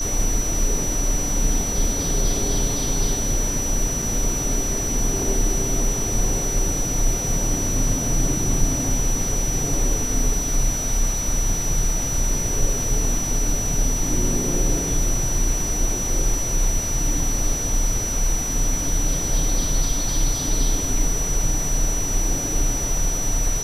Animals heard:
Ovenbird